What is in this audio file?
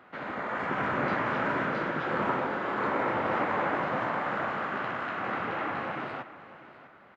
08 - frequency shifter (-1.5kHz)
7th step of sound design in Ableton. Added Ableton's frequency shifter.
freaky, weird